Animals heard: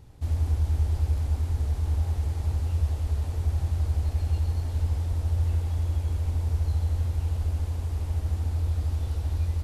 Song Sparrow